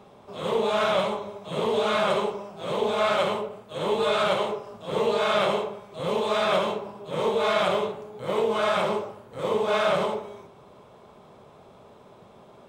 Recoding made in Morocco of a Sufi religious ceremony.